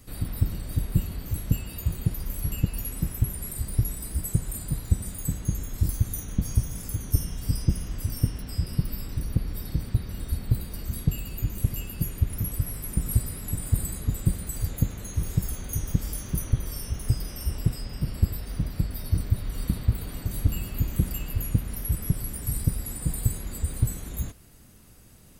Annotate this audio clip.
Skyrim Healing
Made for "Skyrim IRL" from Cyberkineticfilms. This is the main healing sound from Skyrim. Mixed from other sounds, it closely resembles the sound of the spell in the Game
dovah, dovahkiin, dragon, elder, IRL, mage, magic, scrolls, skyrim, spell